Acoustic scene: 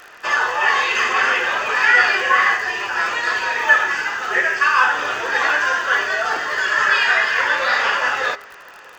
crowded indoor